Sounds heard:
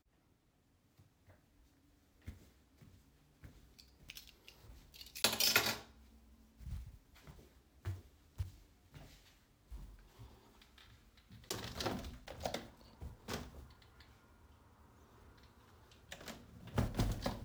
footsteps, keychain, window open close